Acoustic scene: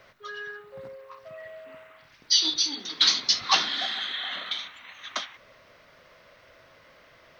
elevator